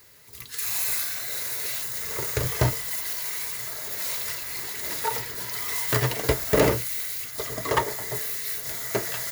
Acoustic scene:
kitchen